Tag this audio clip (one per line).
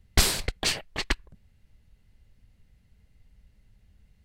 beatbox
dance
dare-19
break
voice
vocal
sample
mouth
dums
breakbeat